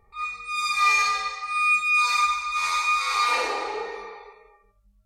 The stools in the operating theatre, in the hospital in which I used to work, were very squeaky! They were recorded in the operating theatre at night.
stool, hospital, metal, percussion, friction, squeak